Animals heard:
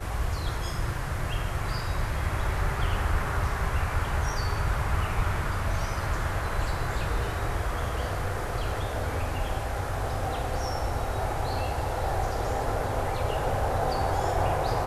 American Crow, Gray Catbird